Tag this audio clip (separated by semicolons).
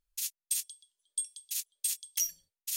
atomic; free; hiphop; lofi; percussion